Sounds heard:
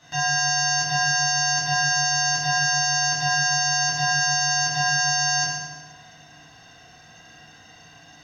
alarm